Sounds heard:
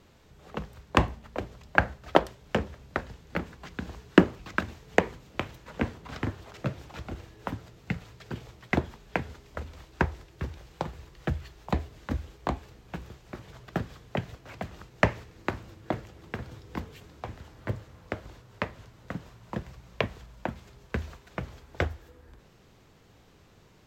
footsteps